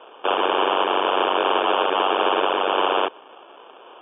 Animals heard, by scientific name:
Ruspolia nitidula